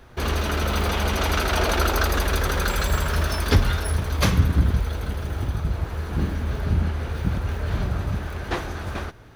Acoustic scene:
residential area